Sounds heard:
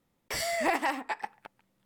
laughter, human voice